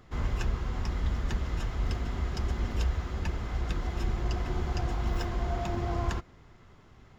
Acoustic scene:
car